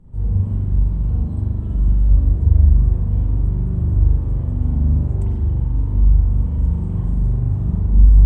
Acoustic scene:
car